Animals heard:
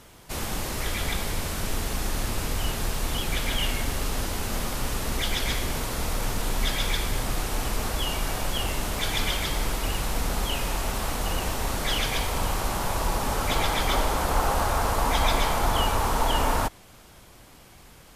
American Robin, Steller's Jay